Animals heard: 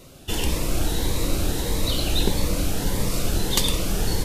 Red-eyed Vireo, Winter Wren